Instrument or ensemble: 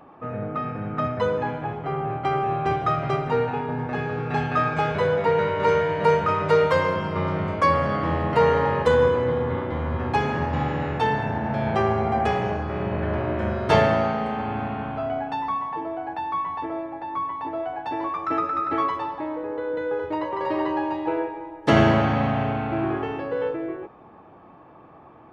solo piano